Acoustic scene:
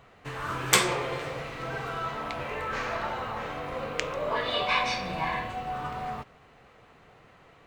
elevator